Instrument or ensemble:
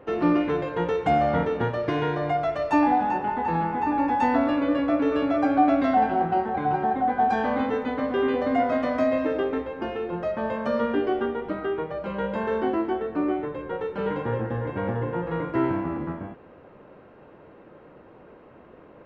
solo piano